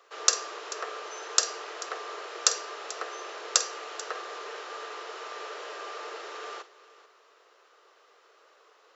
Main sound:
valve